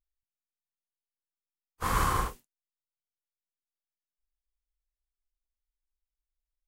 A short blow from the mouth